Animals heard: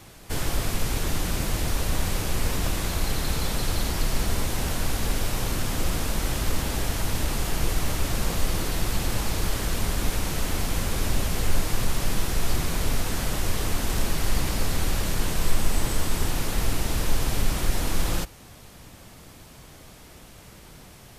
Golden-crowned Kinglet, Yellow-rumped Warbler